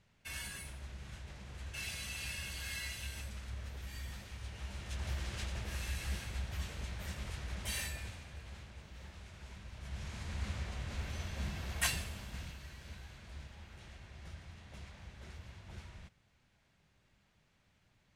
freight train pass good detail
pass, train